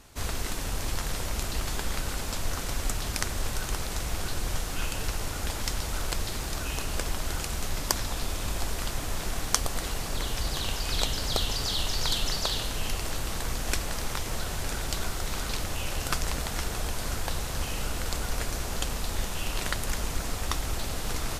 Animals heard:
American Crow, Ovenbird, Scarlet Tanager